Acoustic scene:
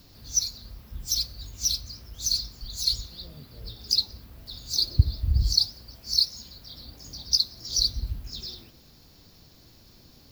park